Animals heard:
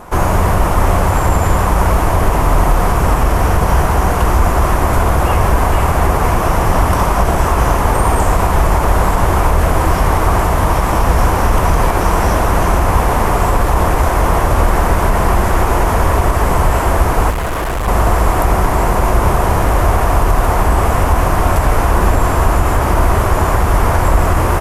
Black-capped Chickadee, Tufted Titmouse